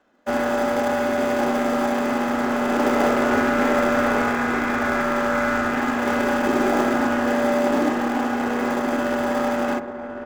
Machine Hum Dirty
The sound of a machine humming as a background sound. This version is not processed with EQ resulting in a more 'gritty' and 'dirty' sound.
dirty, fridge, hum, machine, refrigerator